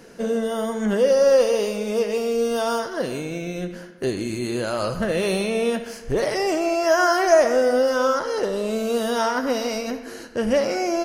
A reversed track of a friend attempting a Native American chant from the American East.